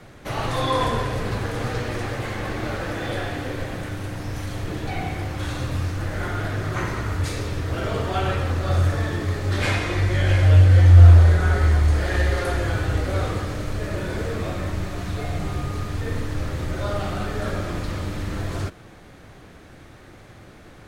hall entrance of a building reverb ambient distant traffic in street
entrance, ambient, hall, indoors, distant, building, traffic, reverb